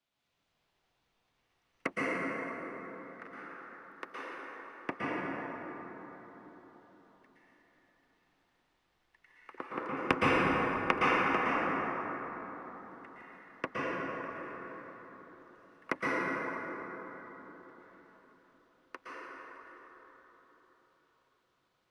Field recording from an island just outside Helsinki, Finland. Ice is almost melted, just thin layers left.. It was a sunny day so ice kept craking, some light waves. Almost no wind.
Hydrophone -> Tascam HD-P2, light denoising with Izotope RX7
craking, field-recording